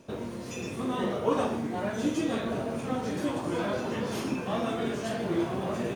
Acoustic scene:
crowded indoor